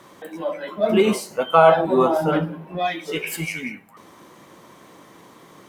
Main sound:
sniff